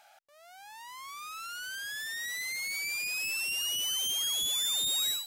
Squeal of transistors
In "The House of Blue Leaves" a character who is concealing that she is hard of hearing suffers a catastrophic failure of her transisterized
hearing aid. Afterwards she attempts to conceal that she is deaf by
pretending to understand what people are saying to her. This sound is
played for the audience at the point of failure to motivate her removal
of the hearing aid. I created it using the FM synthesis facilities of
Adobe Audition 1.5.
squeal, synthetic